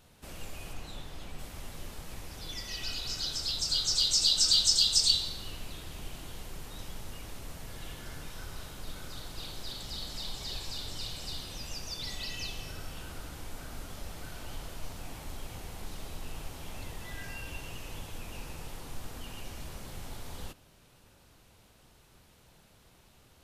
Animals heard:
American Crow, American Robin, Blackburnian Warbler, Blue-headed Vireo, Chestnut-sided Warbler, Ovenbird, Wood Thrush